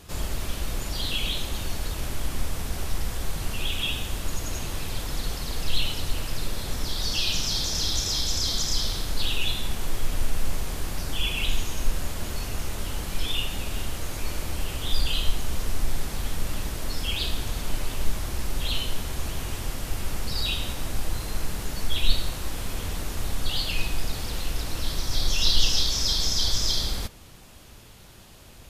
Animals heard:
Black-capped Chickadee, Black-throated Green Warbler, Ovenbird, Red-eyed Vireo